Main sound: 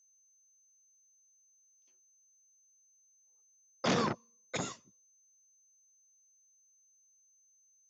cough